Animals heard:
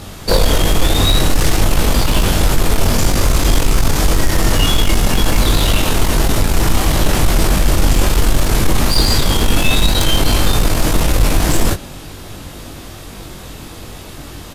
Eastern Wood pewee, Hermit Thrush, Pileated Woodpecker, Red-eyed Vireo